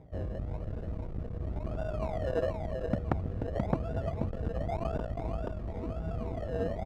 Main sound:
mosquito